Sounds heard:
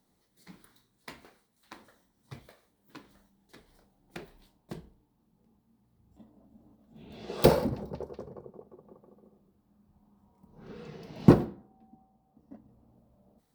footsteps, wardrobe drawer open close